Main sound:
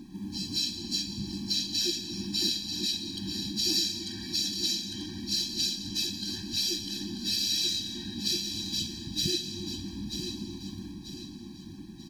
sniff